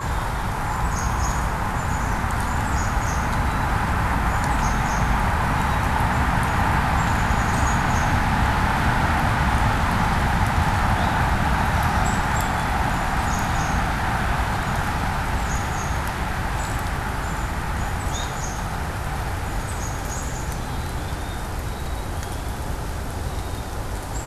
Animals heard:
Black-capped Chickadee, unidentified bird